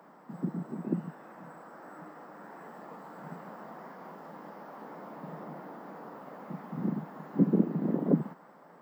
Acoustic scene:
residential area